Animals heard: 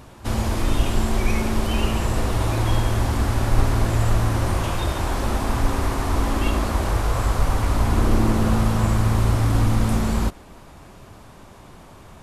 American Robin, White-breasted Nuthatch